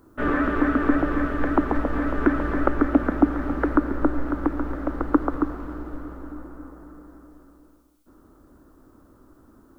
hf-7302 110bpm Tranceform!
A techno interlude @110bpm. 8 seconds. Made with TS-404. Thanks to HardPCM for the find, this is a very useful loop tool!
acid, acid-bass, loop, electronica, techno, 110bpm, ts-404, electro, bass, dance, interlude